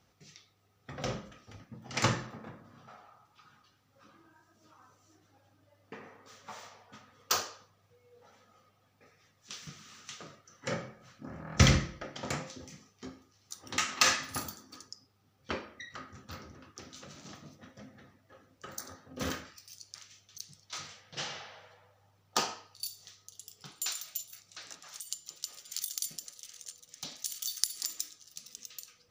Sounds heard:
door open close, footsteps, keychain, light switch